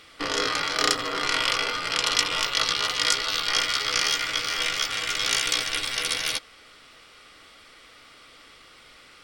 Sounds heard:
coin (dropping), domestic sounds and home sounds